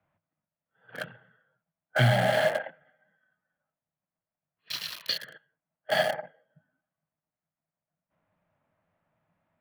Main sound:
sigh